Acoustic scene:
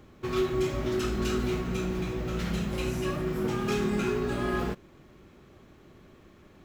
cafe